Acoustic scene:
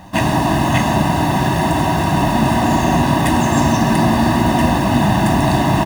park